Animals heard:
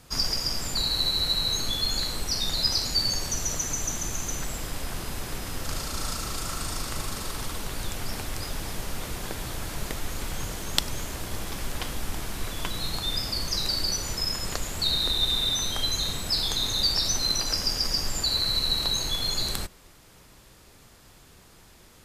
Black-and-white Warbler, Red Squirrel, Unknown, Winter Wren